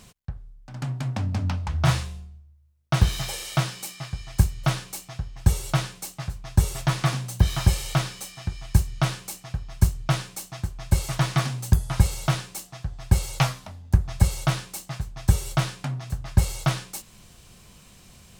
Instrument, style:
drum kit, jazz